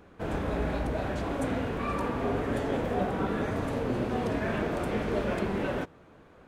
ambience Vienna Kaerntner Strasse 47
Ambience recording from the shopping street Kärntner Straße in Vienna, Austria.
Recorded with the Zoom H4n.